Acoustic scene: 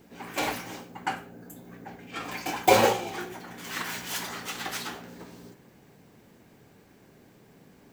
kitchen